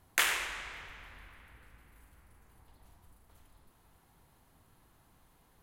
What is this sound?
clap at saltdean tunnel 4
Clapping in echoey spots to capture the impulse-response. You can map the contours to make your own convolution reverbs
ambient, atmosphere, bang, clap, convolution-reverb, echo, impulse-response, reverb, room, snap